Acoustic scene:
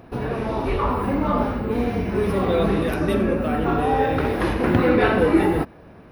crowded indoor